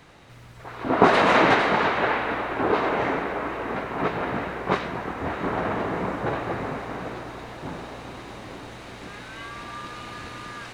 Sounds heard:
thunder, rain, thunderstorm, water